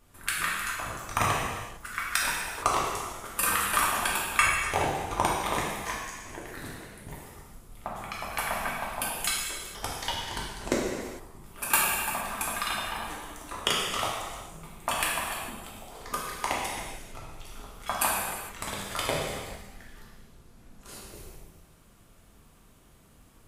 eating and drinking dog
drinking, eating, drink, slurping, dog